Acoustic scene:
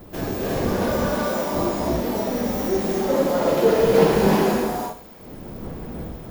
cafe